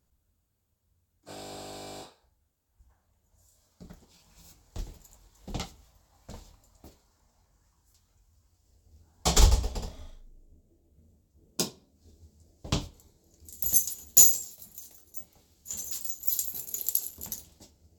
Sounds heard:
bell ringing, door open close, footsteps, keychain, light switch